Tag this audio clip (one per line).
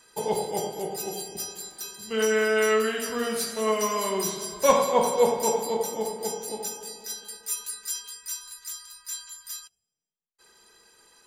Christmas
hohoho